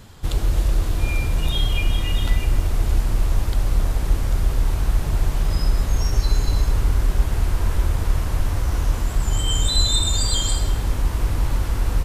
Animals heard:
Black-and-white Warbler, Hermit Thrush